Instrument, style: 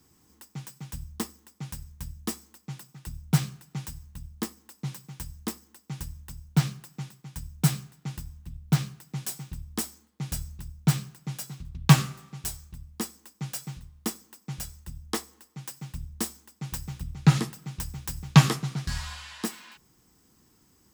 drum kit, funk